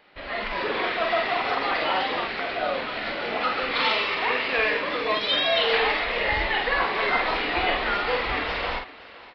12.00 in Poznan040910
04.09.2010: 12.00, Market Square in the center of Poznan/Poland. in front of the Town Hall. the Town hall clock strikes the noon. That clock is a tourist attraction in Poznan. every noon from the town hall tower two goats come out (every strike of clock is one goat's butt).
poland, poznan, crowd, goats, town-hall, bugle-call, people, clock